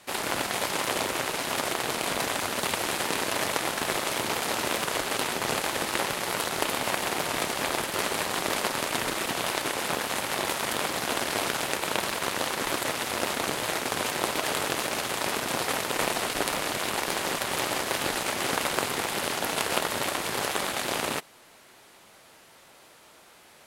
Inside a tent with rain (good for loop)
This was recorded during a thunder night in Skradin (Croatia) in September 2014. A friend and I slept in a tent, but I couldn't with the noise that made the rain. So, I decided to record it with my Zoom H4n...
rain, weather, camping, field-recording